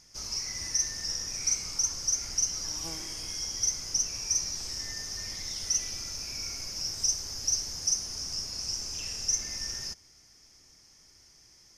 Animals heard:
Dusky-capped Greenlet, Dusky-throated Antshrike, Gray Antbird, Hauxwell's Thrush, Purple-throated Fruitcrow, White-throated Toucan